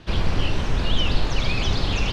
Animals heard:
Black-throated Blue Warbler, Ovenbird, Red-eyed Vireo, Scarlet Tanager